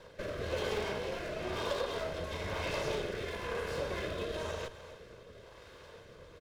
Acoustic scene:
crowded indoor